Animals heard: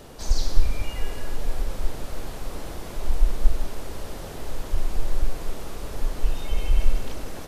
Ovenbird, Wood Thrush